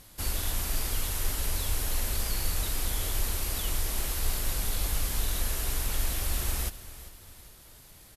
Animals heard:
Eurasian Skylark